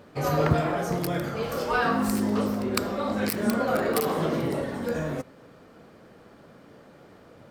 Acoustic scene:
crowded indoor